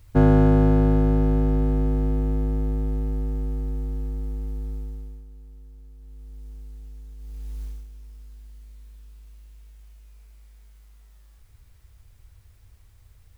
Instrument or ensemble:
fm piano